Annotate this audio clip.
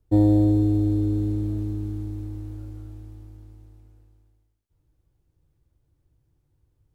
Sampling of my electro acoustic guitar Sherwood SH887 three octaves and five velocity levels
multisample, acoustic